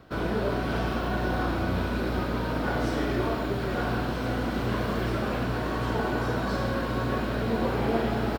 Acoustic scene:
subway station